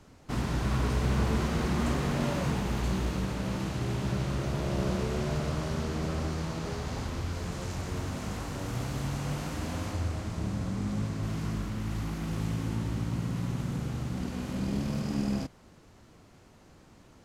Thailand Bangkok traffic med morning motorcycles from 2nd floor window tight street echo1
Thailand Bangkok traffic med morning motorcycles from 2nd floor window tight street echo
Bangkok, field-recording, morning, motorcycles, Thailand, traffic